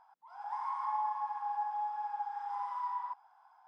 whistle howl 2.22-2.25
flute whistle reverb
flute, reverb, whistle